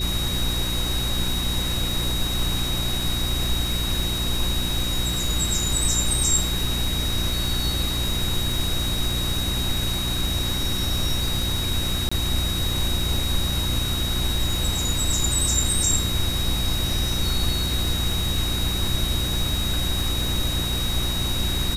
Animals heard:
Black-throated Green Warbler, Blackburnian Warbler